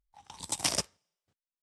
That delicious crunchy sound!